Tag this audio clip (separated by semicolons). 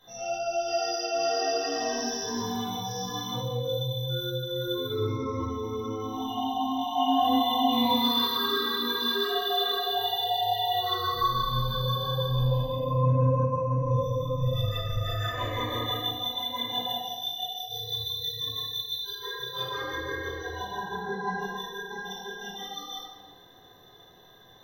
remix; dare; continuum; klankbeeld